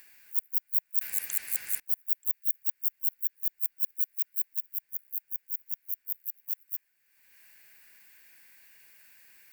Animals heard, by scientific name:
Zeuneriana abbreviata